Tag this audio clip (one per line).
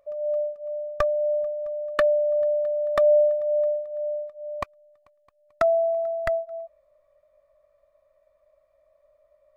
beat
kapling
minimal